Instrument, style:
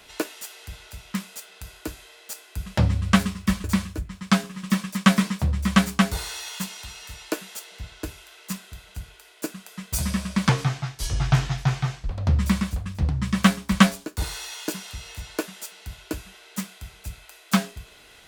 drum kit, latin